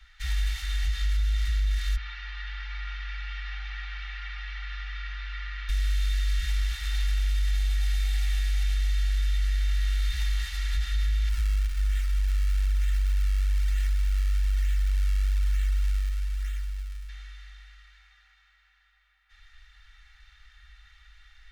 metal pads
Synthesized droning bass / pad.
Made with Native Instrument Massive.
ambient, artificial, bass, distorted, drone, pad, space, synthesized